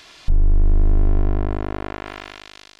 Logotype, Raw Intro Outro, Trailer 02
Logotype / Raw Intro Outro / Trailer
This sound can for example be used for logos / logotypes in videos, for example tutorials, or why not for example use this sound in a documentary about someone who had a tough life; maybe an MMA-fighter telling about his hardships as a youngster in the streets? - you name it!
If you enjoyed the sound, please STAR, COMMENT, SPREAD THE WORD!🗣 It really helps!
cinematic, cutscene, game, intro, introduction, logo, music, outro, outroduction, raw, trailer